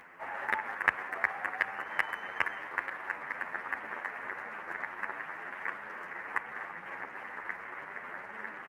applauses theatre woo woohoo hooligan
Different applauses for different movies and conferences
applause, hooligan, theatre, woo, woohoo